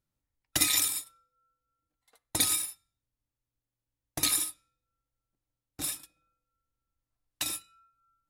FX DISHES DROP IN SINK
Dropping a few dishes into the sink, multiple times. Strong sound of the utensils hitting the plates and some resonance. Recorded with a Tascam Dr-40.